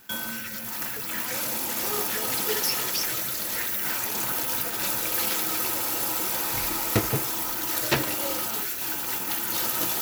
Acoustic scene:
kitchen